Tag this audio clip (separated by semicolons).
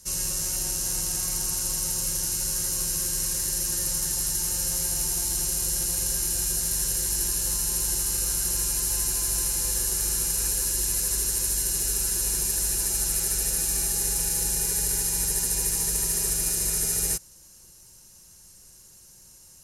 Noise; AmbientPsychedelic